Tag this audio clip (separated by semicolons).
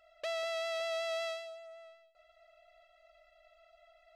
multisample; saw; basic-waveform; reaktor